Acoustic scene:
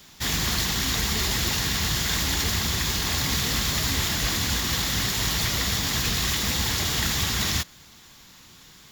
park